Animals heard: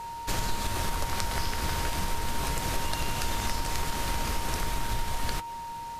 Hermit Thrush, Ovenbird